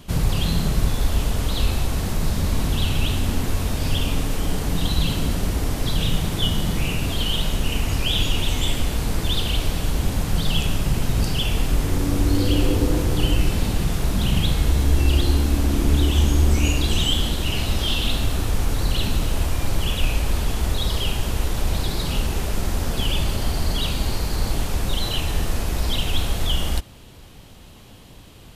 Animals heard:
Blackburnian Warbler, Hermit Thrush, Pine Warbler, Red-eyed Vireo, Scarlet Tanager